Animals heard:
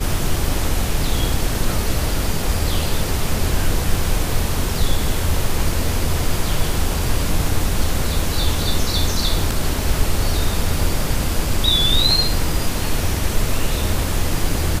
Blue-headed Vireo, Dark-eyed Junco, Eastern Wood pewee, Ovenbird